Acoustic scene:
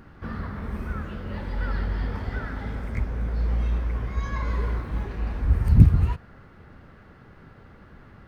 residential area